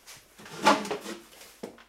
asseoir chaise3
sitting down on a wood chair which squeak
chair, furniture, sit-on-chair, sitting, sitting-down, squeaky, wood